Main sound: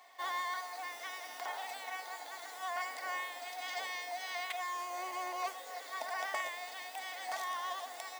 mosquito